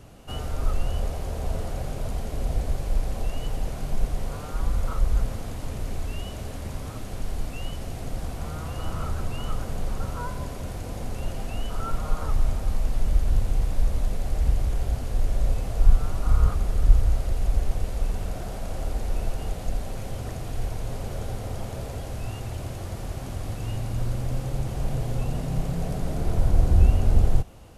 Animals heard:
Canada Goose